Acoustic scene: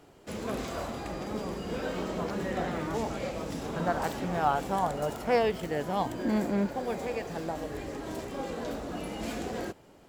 crowded indoor